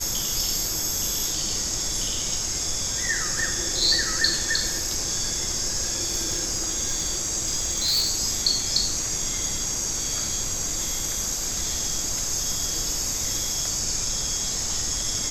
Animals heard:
Buff-throated Woodcreeper, Fasciated Antshrike, Hauxwell's Thrush